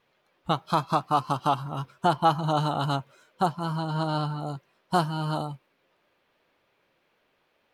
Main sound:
laughter